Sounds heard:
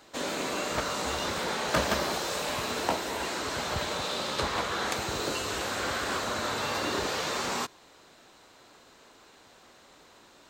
footsteps, vacuum cleaner